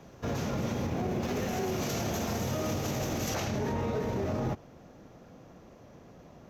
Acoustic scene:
crowded indoor